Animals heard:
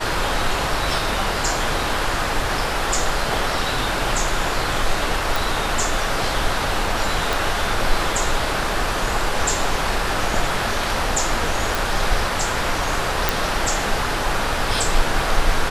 Yellow Warbler